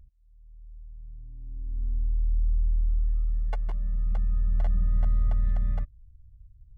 Creative Sounddesigns and Soundscapes made of my own Samples.
Sounds were manipulated and combined in very different ways.
Enjoy :)
Ambient, Atmosphere, Counter, Creepy, Dark, Deep, Drone, Geiger, Geigercounter, Noise, Nuclear, Radioactive, Scary, Sci-Fi, Sound-Effect, Soundscape